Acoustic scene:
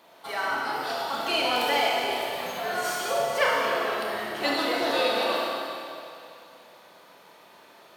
crowded indoor